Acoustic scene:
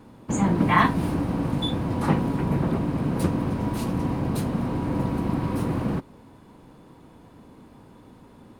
bus